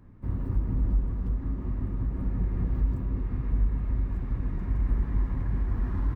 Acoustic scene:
car